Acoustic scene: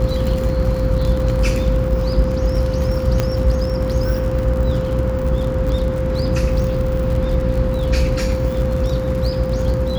park